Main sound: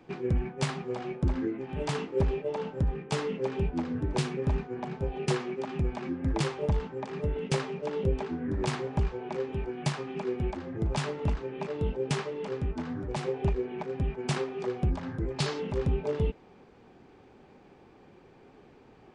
singing